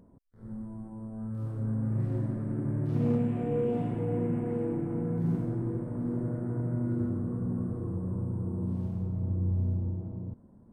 electric organ(spacey)
The organ sound processed with Gverb to give it the sound
of a larger room, like a music hall(but smaller).